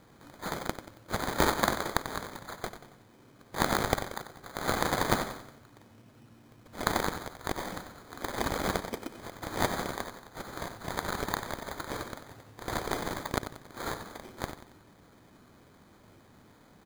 Plastic bag, rustle handling crinkle
handling a plastic bag
bag, crinkle, handling, plastic, rustle